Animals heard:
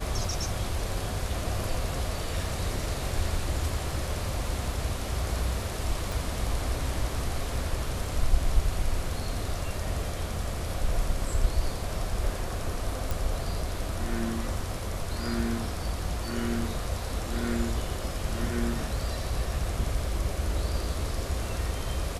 Eastern Phoebe, Wood Thrush, unidentified bird